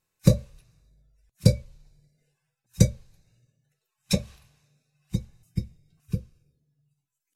Sounds of a suction cup.